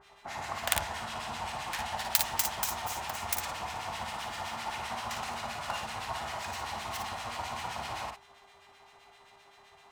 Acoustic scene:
kitchen